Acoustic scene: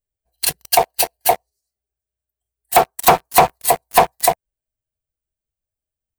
kitchen